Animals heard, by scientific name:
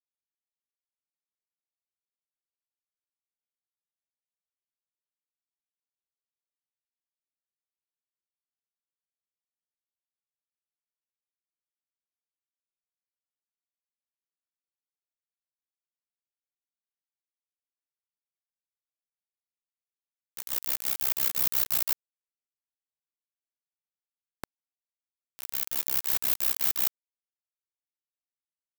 Bicolorana bicolor